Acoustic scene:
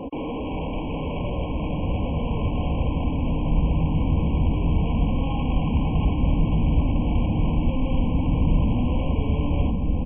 subway station